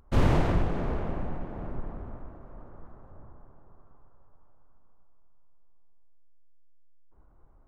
A totally synthetic explosion sound that could be the firing of a large gun instead of a bomb exploding. The reverberant tail is relatively long, as though the explosion occurs in a hilly area. But you can reshape the envelope to your liking, as well as adding whatever debris noise is appropriate for your application. Like the others in this series, this sound is totally synthetic, created within Cool Edit Pro (the ancestor of modern-day Adobe Audition).